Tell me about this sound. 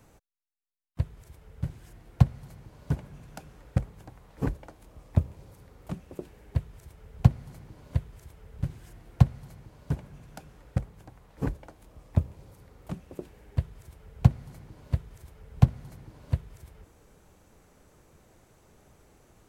Footstep Loop
Sound Record in a church natural reverb,
by, Phil, walking, Victor, feet, foot, steps, wood, Pirooz